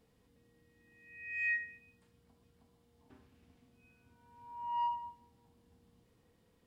PA microphone feedback (2)
This is the "cliche" sound of someone tapping on a public address microphone before speaking. This has a bit more feedback than (1)
I used an EV635 microphone hooked up to an amp. The PA speaker is positioned incorrectly behind the microphone, the volume is too loud, the EQ is off and the room is live - so there's a ringing or feedback.
I took the AKG condenser microphone out of the audio booth and brought it into the studio to record the amp set-up. Encoded with M-Audio Delta AP
feedback, microphone, noise, pa, tapping